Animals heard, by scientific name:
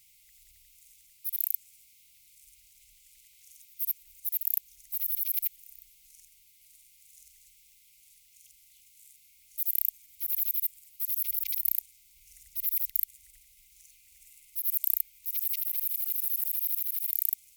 Platycleis affinis